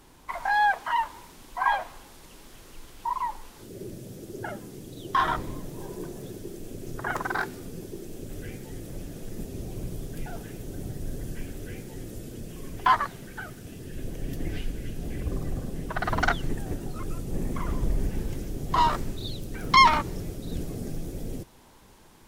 A flock of Gray Cranes (Common Crane) on the fly.
Russia, Taldom, September 2014.
DPA 4060, Telinga Parabolic Reflector, Sony PCM D100 + Sound Devices Mix-PreD
Gently denoising and compression applied.
Autumn, Birds, Crane, Field, Russia